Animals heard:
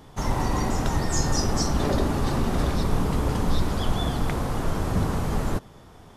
Rufous-capped Warbler